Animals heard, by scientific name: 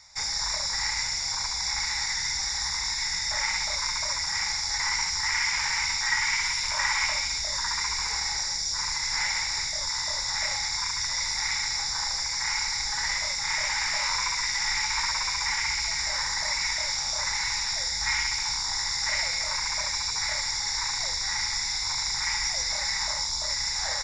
Boana albopunctata, Boana lundii, Physalaemus cuvieri